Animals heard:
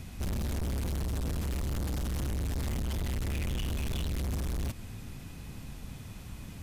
Hermit Thrush